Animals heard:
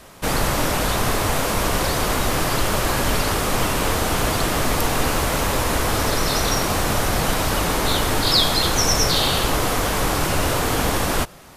Dusky Flycatcher, Fox Sparrow, MacGillivray's Warbler